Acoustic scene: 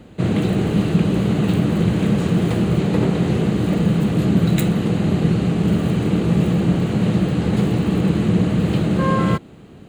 subway